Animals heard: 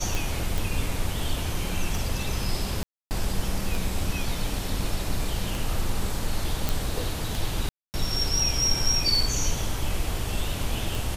American Robin, Black-throated Green Warbler, Dark-eyed Junco, Eastern Kingbird, Tufted Titmouse